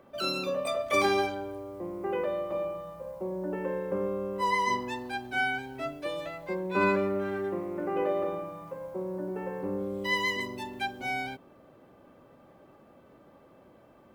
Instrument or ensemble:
accompanied violin